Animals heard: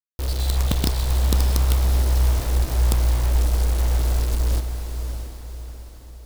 American Crow, Hermit Thrush